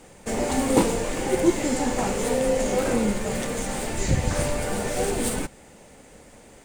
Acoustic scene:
crowded indoor